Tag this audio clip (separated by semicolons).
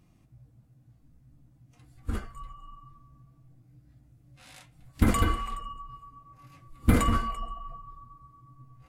Clinking; Thumping